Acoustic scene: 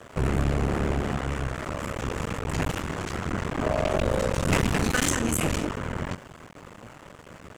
bus